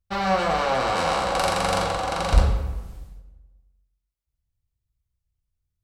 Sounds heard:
squeak